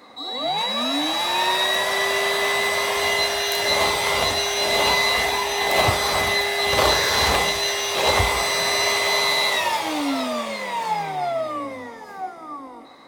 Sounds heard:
vacuum cleaner